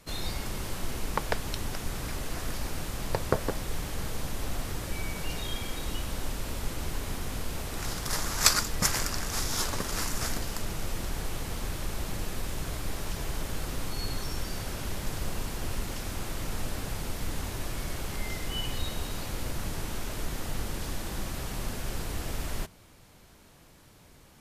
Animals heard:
Hermit Thrush